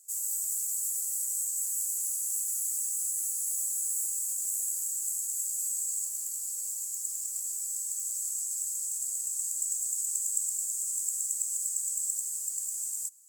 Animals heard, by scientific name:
Decticus albifrons